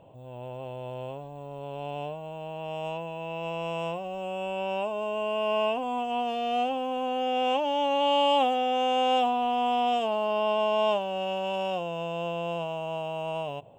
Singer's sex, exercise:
male, scales